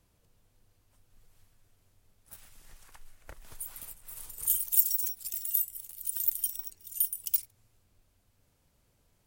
Key out of the pocket
A key pulled out of a pocket.